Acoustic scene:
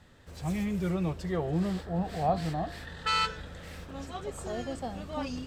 car